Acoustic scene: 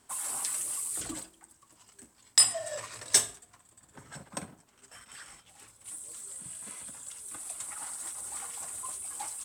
kitchen